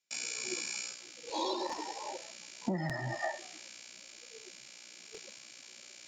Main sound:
sigh